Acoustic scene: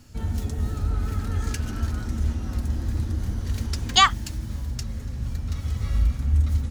car